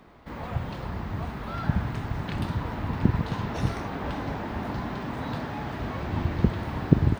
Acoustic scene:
residential area